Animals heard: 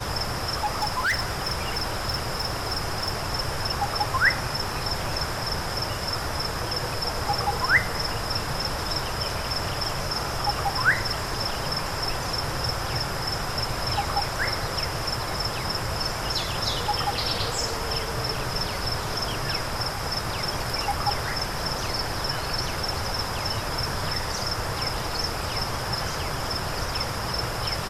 Slate-colored Boubou